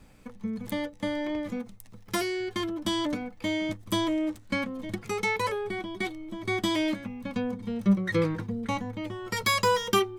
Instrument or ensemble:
acoustic guitar